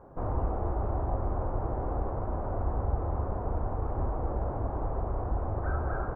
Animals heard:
American Crow